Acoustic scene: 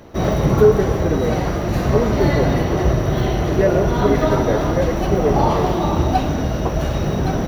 subway station